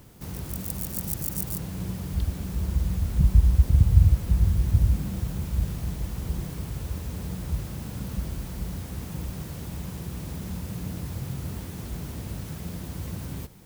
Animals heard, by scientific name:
Pseudochorthippus parallelus